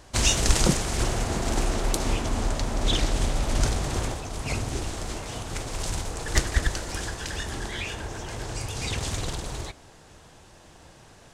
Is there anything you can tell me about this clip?
Slightly abstract ambience of birds flying, wings flapping.